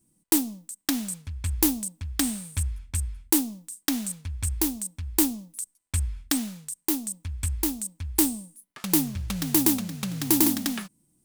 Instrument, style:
drum kit, funk